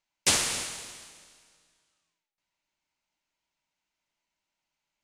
Alesis Microverb IR Small 5
Impulse response of a 1986 Alesis Microverb on the Small 5 setting.